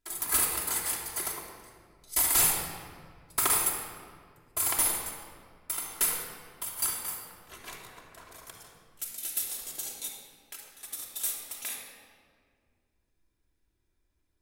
Cutlery Silverware
The sound of cutlery.
metal, cutlery, blade, spoon, knive, silverware, cradle, flatware, knife, steel, knifes, fork, tupperware